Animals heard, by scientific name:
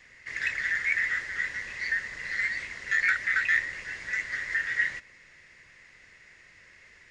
Boana bischoffi, Boana leptolineata, Sphaenorhynchus surdus